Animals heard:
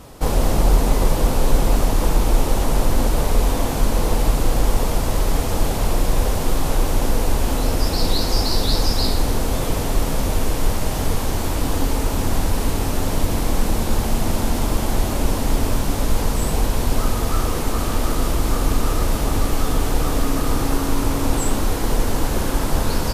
Common Yellowthroat